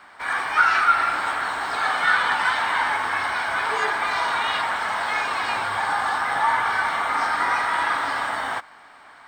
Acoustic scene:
residential area